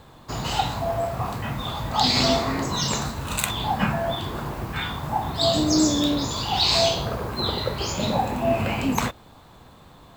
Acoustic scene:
park